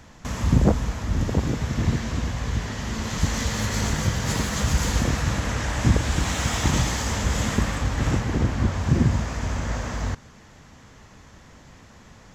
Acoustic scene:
street